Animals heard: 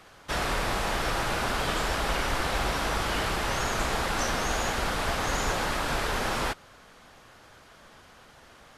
Buff-throated Saltator, Rufous-capped Warbler